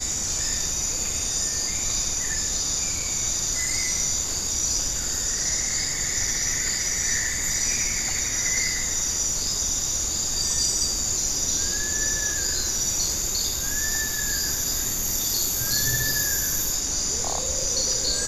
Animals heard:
Amazonian Motmot, Cinereous Tinamou, Cinnamon-throated Woodcreeper, Long-billed Woodcreeper